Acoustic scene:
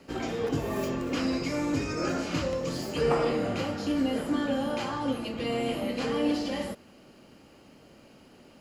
cafe